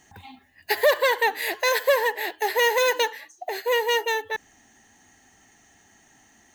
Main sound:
laughter